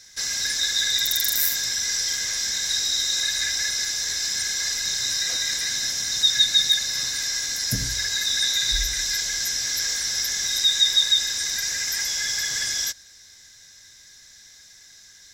Amazon jungle day crickets birds and frogs from boat on river great spread1
Amazon jungle day crickets birds and frogs from boat on river great spread
Amazon, birds, crickets, day, frogs, jungle